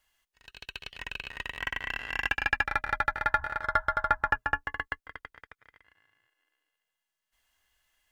Electro stone 4
abstract, Alien, design, digital, effect, electric, Electronic, freaky, future, Futuristic, Futuristic-Machines, fx, lo-fi, loop, Mechanical, Noise, peb, sci-fi, sfx, sound, sound-design, sounddesign, soundeffect, Space, Spacecraft, Stone, strange, UFO, weird